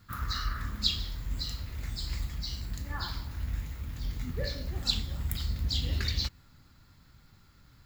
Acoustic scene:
park